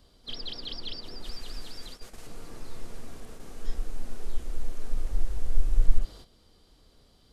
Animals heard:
Hawaii Amakihi